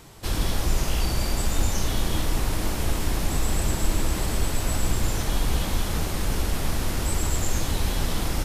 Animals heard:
Black-capped Chickadee